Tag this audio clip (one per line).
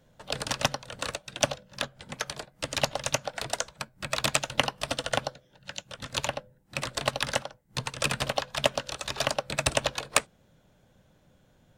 brown
cherry
cherrymx
computer
ergonomic
keyboard
keystroke
kinesis
mechanical
mx
type
typing